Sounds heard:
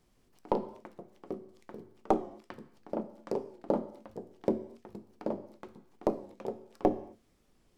run